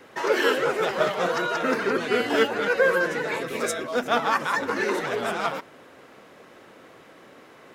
granular laughing CsG
designed from walla
granular, laugh